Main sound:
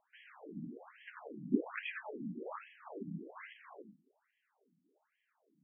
speech